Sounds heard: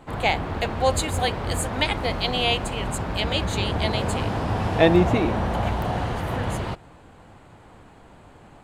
dog, domestic animals and pets, animal